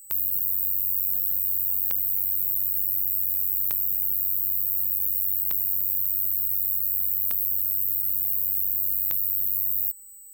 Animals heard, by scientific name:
Ruspolia nitidula